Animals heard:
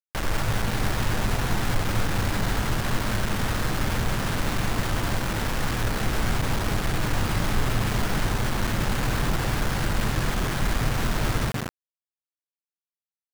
Black-throated Blue Warbler, Black-throated Green Warbler